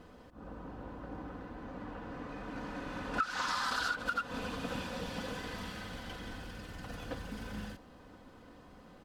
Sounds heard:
car, motor vehicle (road), vehicle